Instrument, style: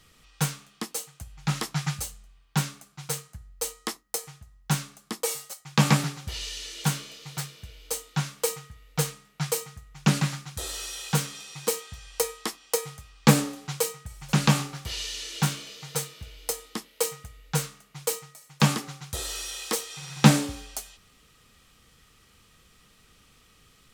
drum kit, funk